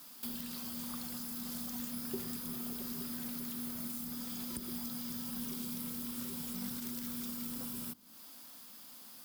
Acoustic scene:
restroom